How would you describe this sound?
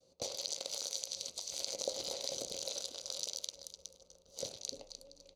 Bones crunch human bone 3
the sound of someone's bones getting chrunch
bone, crunch, gore